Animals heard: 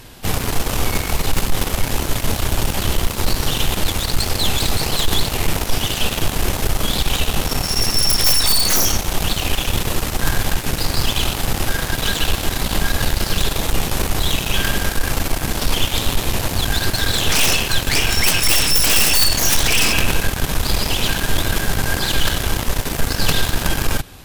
Black-throated Green Warbler, Blue Jay, Common Yellowthroat, Great Crested Flycatcher, Red-eyed Vireo